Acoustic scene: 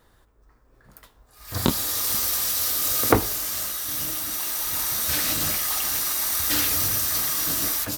kitchen